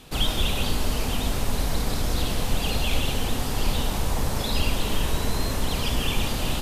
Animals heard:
Eastern Wood pewee, Red-eyed Vireo